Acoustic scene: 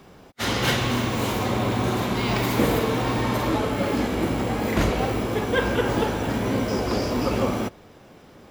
cafe